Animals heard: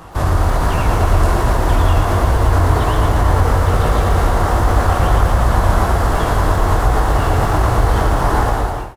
Red-eyed Vireo